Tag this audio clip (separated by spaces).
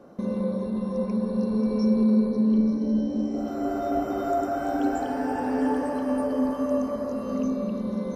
hiss loop melody noisy 120bpm